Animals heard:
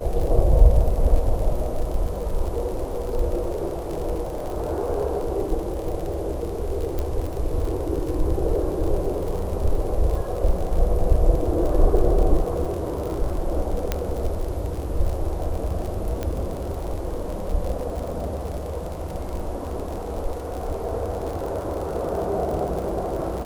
Canada Goose